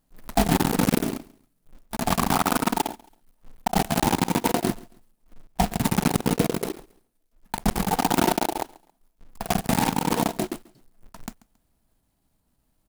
Playing with the comb